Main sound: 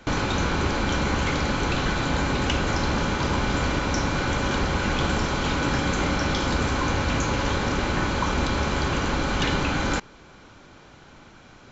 pump